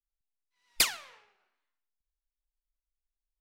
A whizzby sound effect created using synth.
Bullet, Gun